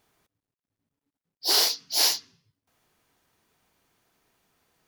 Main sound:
sniff